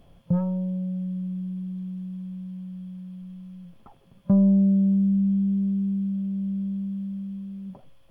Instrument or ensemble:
electric guitar